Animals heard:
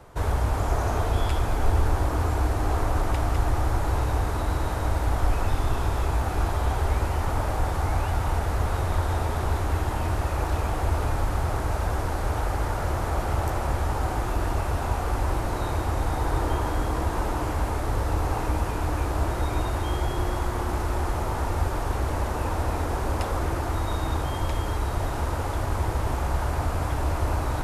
Black-capped Chickadee